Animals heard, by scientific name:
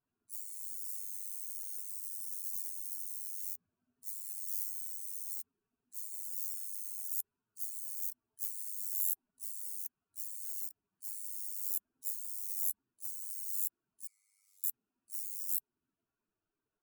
Roeseliana roeselii